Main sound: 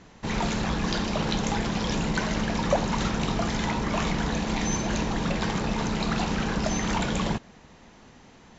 pump